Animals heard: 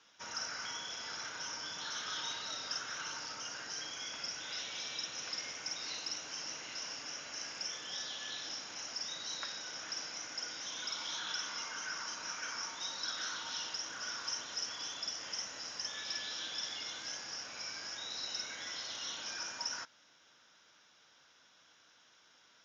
Cinereous Tinamou, Dusky-capped Greenlet, Fasciated Antshrike, Hauxwell's Thrush, Piratic Flycatcher, Pygmy Antwren, Thrush-like Wren, Undulated Tinamou